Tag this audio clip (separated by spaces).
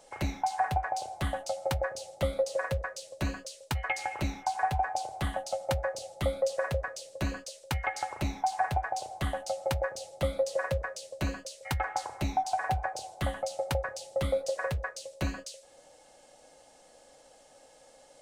120bpm beat conga congas crazy-percussion flanger loop original percussion rhythm rhythmic